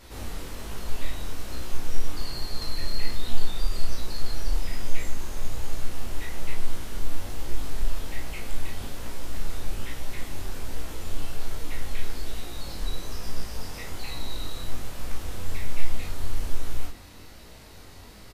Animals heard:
Hermit Thrush, Winter Wren